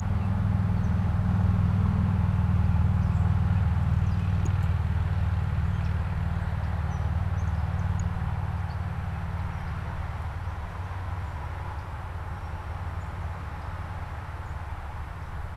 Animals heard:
Ovenbird